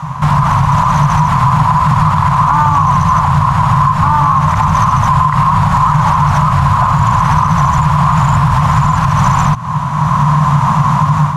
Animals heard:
Egyptian Goose